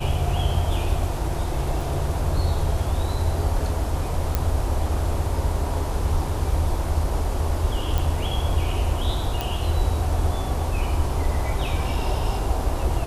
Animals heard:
Baltimore Oriole, Scarlet Tanager